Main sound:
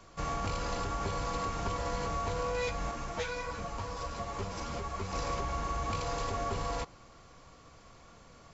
slide rail